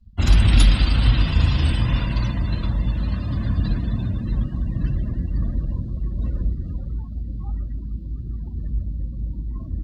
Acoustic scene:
residential area